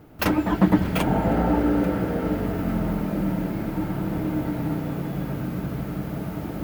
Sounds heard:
motor vehicle (road), engine, vehicle